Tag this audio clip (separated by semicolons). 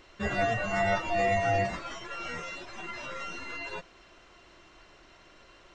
abstract; broken; digital; electric; freaky; futuristic; glitch; machine; mechanical; noise; sound-design; strange